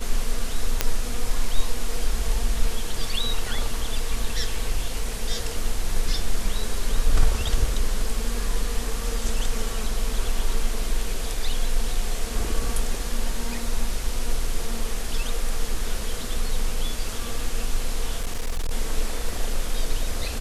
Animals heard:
Hawaii Amakihi